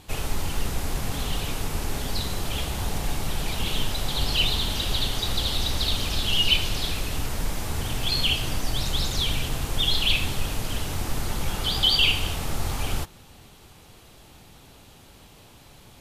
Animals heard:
Chestnut-sided Warbler, Ovenbird, Red-eyed Vireo